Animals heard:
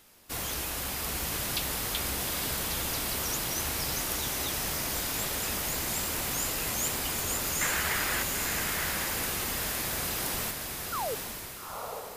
Red-cheeked Cordonbleu